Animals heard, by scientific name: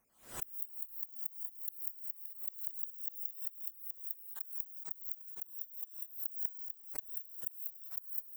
Barbitistes fischeri